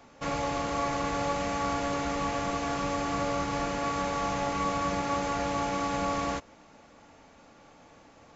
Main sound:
fan